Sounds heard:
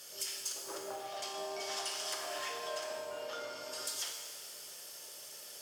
cutlery dishes, phone ringing